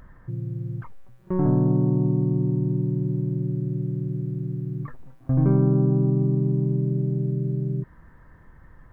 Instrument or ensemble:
electric guitar